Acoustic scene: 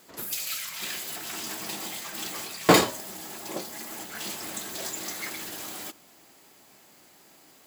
kitchen